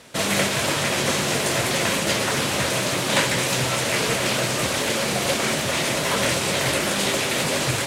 180510-thunder Harenda
10.05.2018: field recording from restaurant Harenda located in Ludwikowice Kłodzkie (Lower Silesia in Poland). The end of the thunder and rain. No processing, recorder zomm h4n+internal mics.
Lower-Silesia, rain, thunder, Poland, restaurant, field-recording, radio, fieldrecording